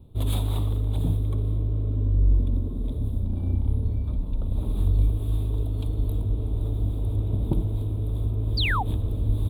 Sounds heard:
engine starting, motor vehicle (road), vehicle, engine